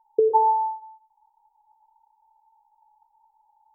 Feedback sound effect for a correct action